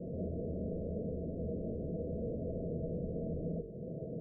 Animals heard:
Winter Wren